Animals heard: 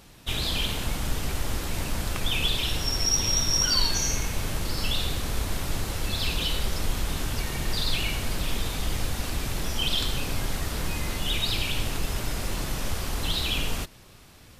Black-throated Green Warbler, Red-eyed Vireo, Wood Thrush